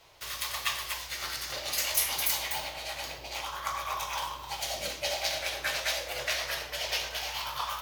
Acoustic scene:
restroom